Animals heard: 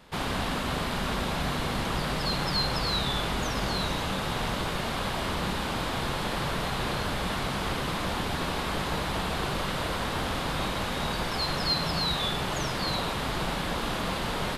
Cabanis's Ground-Sparrow